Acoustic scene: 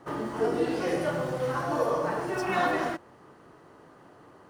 crowded indoor